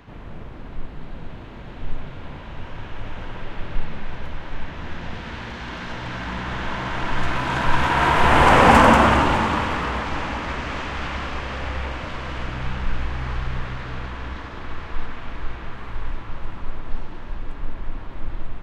Street at night
Ambience of a street in Versailles at night, with cars passing by.
{"fr":"Rue la nuit","desc":"Ambiance d'une rue versaillaise la nuit, avec des voitures qui passent.","tags":"rue nuit voiture versailles"}
car, night, street, versailles